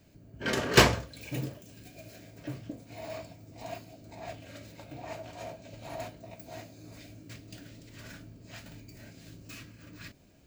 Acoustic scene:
kitchen